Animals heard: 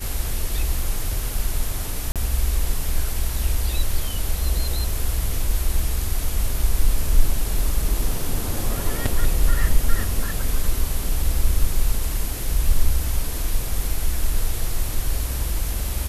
Erckel's Francolin, Eurasian Skylark, Hawaii Amakihi